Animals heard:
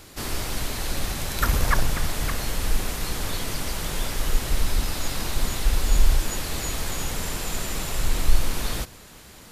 American Robin, Golden-crowned Kinglet, Lazuli Bunting